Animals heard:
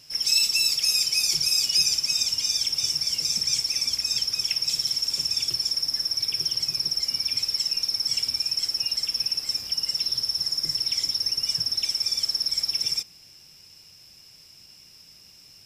White-rumped Shrike